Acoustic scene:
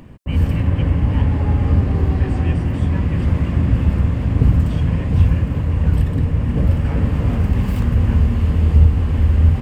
bus